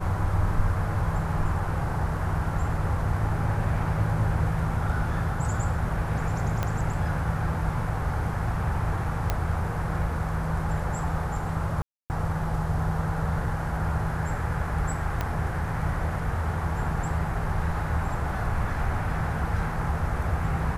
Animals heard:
Black-capped Chickadee